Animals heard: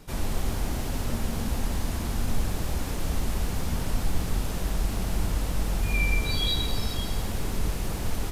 Hermit Thrush